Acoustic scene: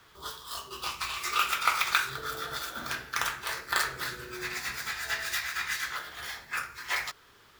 restroom